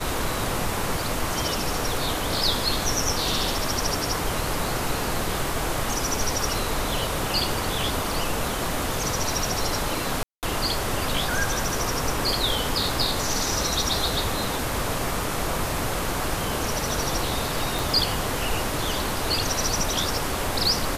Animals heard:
Dusky Flycatcher, Fox Sparrow, Mountain Chickadee, Mountain Quail, Western Tanager